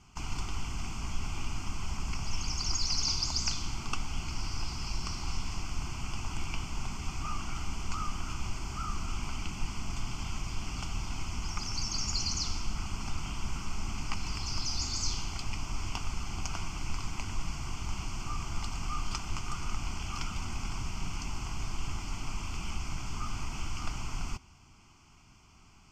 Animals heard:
American Crow, Chestnut-sided Warbler, Mourning Warbler